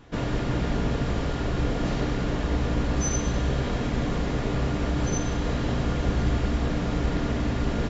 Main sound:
fan